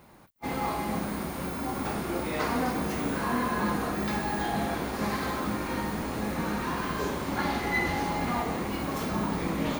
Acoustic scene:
cafe